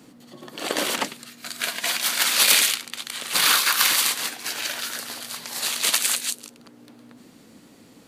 Paper towel crunching
Recorded at a coffee shop in Louisville, CO with an iPhone 5 (as a voice memo), edited in Audacity
towel, crunch, paper, foley